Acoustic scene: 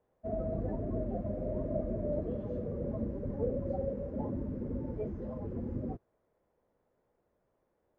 subway